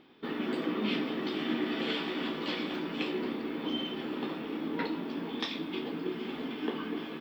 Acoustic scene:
park